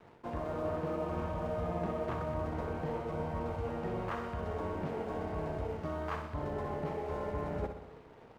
Short loops 10 03 2015 4
made in ableton live 9 lite
- vst plugins : OddlyOrgan, Balthor,Sonatina choir 1&2,Strings,Osiris6,Korg poly800/7 - All free VST Instruments from vstplanet !
- midi instrument ; novation launchkey 49 midi keyboard
you may also alter/reverse/adjust whatever in any editor
gameloop game music loop games organ sound melody tune synth piano
piano, sound, organ, melody, game, tune, loop, games, synth, music, gameloop